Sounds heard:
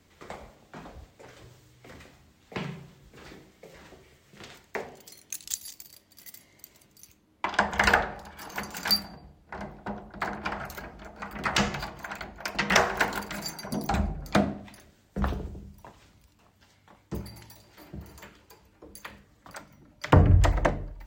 door open close, footsteps, keychain